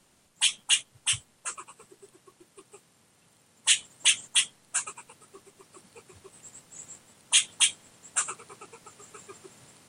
Squirrel Chatter 4 3 2016 Lincoln Nebraska
The sound of an aggravated squirrel not thrilled that our dog is patiently waiting for it to descend from its perch in one of our backyard trees.
field-recording, aggravated, chattering, Squirrel